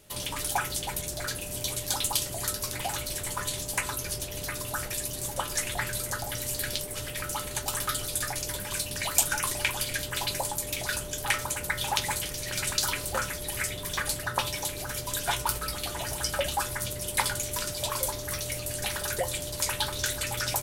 110811-drain near of factory
11.08.2011: twelfth day of ethnographic research about truck drivers culture. Oure in Denmark. In front of fruit-processing plant. Drain under the truck. rain water flowing down the drain. Swoosh of the factory in the background.
field-recording, swoosh, drizzling, spitting, raining, drip-drop, spit, factory, drizzle, water, drain, rain